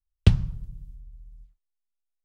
Kick Of God Wet 007
kit, pack, set, drum